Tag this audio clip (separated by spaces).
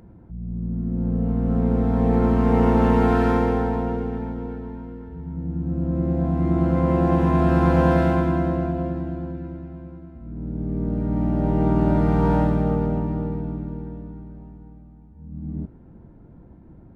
f-sharp swell chords sweet strong synthetic